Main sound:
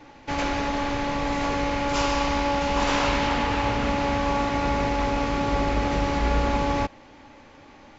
fan